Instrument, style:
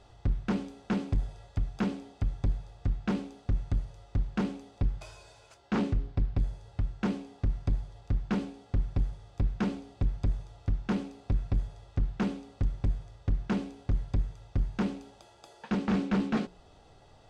drum kit, rock